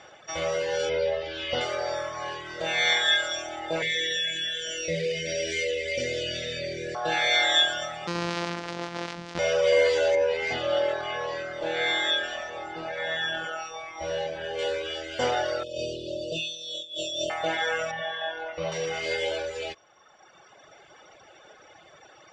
Drone sound of indian Flat Tanpura in E with 5th and 8th. Recorded by Audiotechnica clip microphone.